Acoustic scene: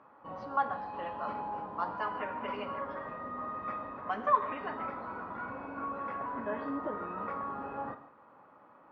car